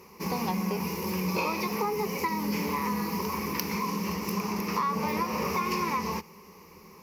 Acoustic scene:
cafe